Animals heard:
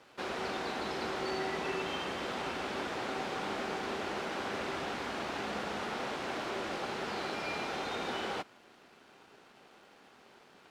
Black-throated Blue Warbler, Hermit Thrush, Winter Wren